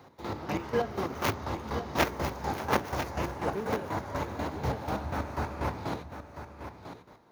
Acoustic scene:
street